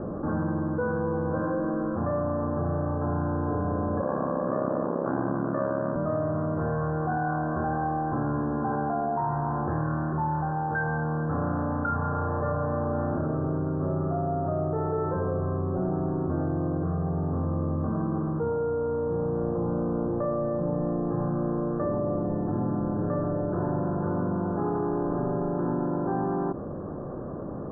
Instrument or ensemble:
solo piano